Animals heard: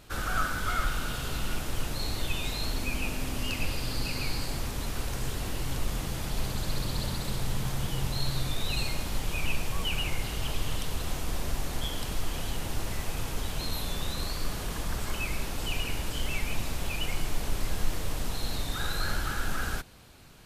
American Crow, American Robin, Eastern Wood pewee, Pine Warbler